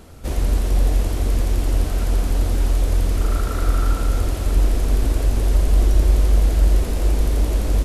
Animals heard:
Downy Woodpecker